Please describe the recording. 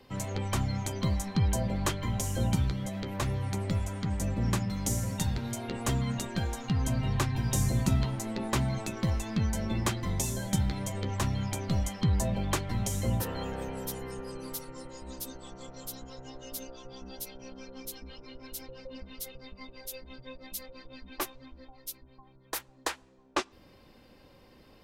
Always sunshine
A funny, positive loop.